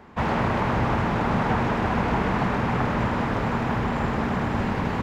Baltimore City Ambience at Dusk, ideal for a small city recording where it's urban and noisy but still needs some natural elements, like birds.